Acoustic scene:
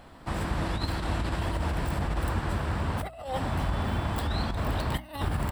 park